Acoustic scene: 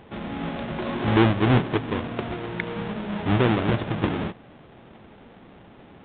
cafe